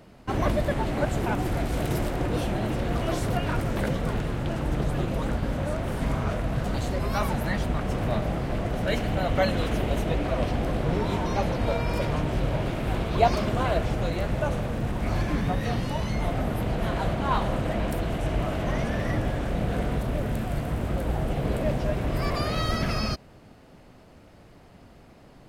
crowd - people walking along at the corner of Red Square near Historical museum, Moscow, summer 2014
crowd, field, Moscow, recording, Red, Square